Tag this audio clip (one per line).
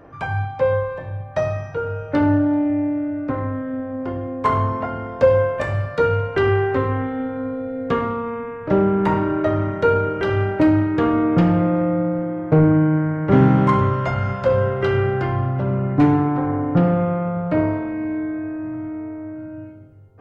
acoustic
loop
piano
sample